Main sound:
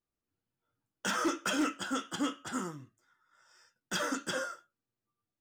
cough